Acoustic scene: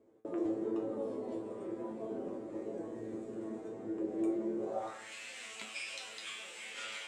restaurant